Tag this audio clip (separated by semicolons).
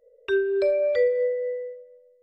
notification; ring; message; chat; alert; phone; doorbell